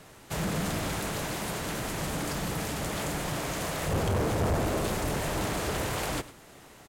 Rain and Thunder in stereo. Recorded using Zoom H5 and XYH-6 Mic